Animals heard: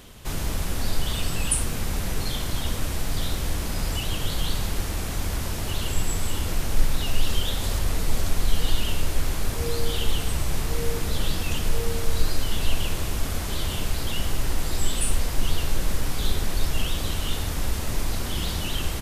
Golden-crowned Kinglet, Mourning Dove, Red-eyed Vireo